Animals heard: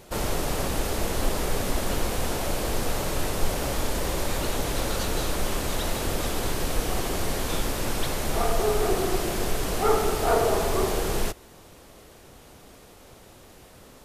White-headed Woodpecker